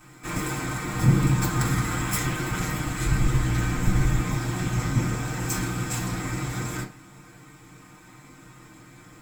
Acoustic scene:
residential area